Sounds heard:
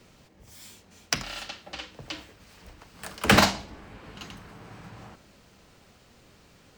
window open close